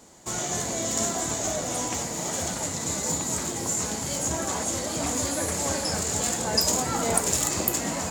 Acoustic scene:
crowded indoor